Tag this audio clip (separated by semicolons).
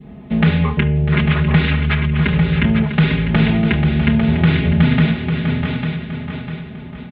strange; clown; music